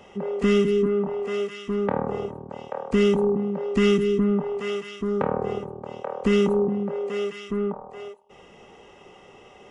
Back Tracking(No Drums)
Me forgetting something and backtracking my steps